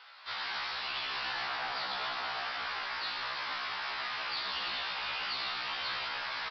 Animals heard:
American Goldfinch, Red-eyed Vireo